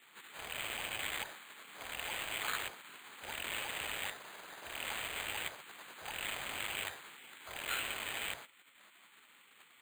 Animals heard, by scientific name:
Boana albomarginata, Leptodactylus notoaktites, Phyllomedusa distincta